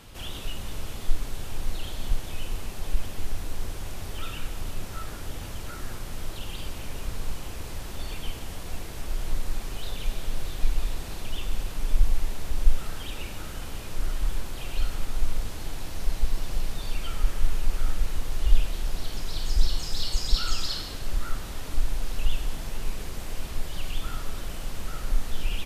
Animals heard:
American Crow, Ovenbird, Red-eyed Vireo